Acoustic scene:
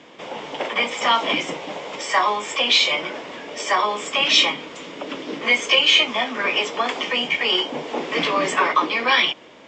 subway